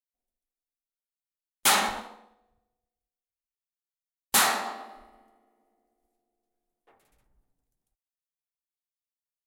record in garage
core, drum, garage, iron, recorder, snare